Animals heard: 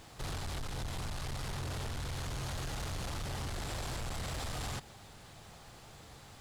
unidentified bird